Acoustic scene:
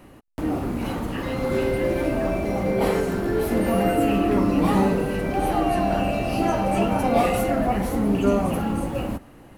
subway station